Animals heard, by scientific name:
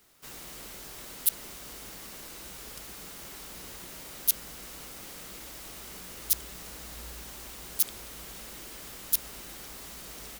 Yersinella raymondii